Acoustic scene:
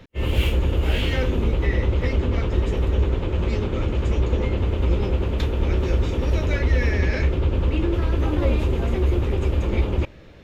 bus